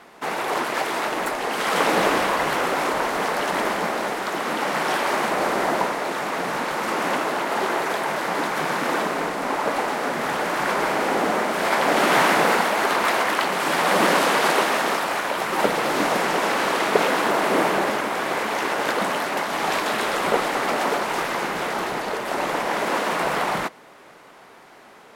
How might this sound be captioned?
Waves on shore of lake maggiore
Recorded under small bridge going into water. Waves break on a small beach at lake maggiore.
Recorded in Ticino (Tessin), Switzerland.